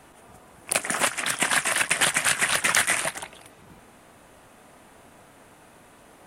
Liquid bottle shaking short
Liquid shaking sound
water, Liquid